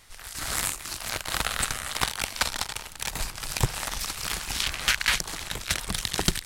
Sound of ripping flesh, made from squishing cabbage and melon.